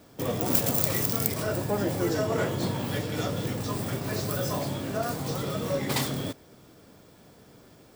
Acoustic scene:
crowded indoor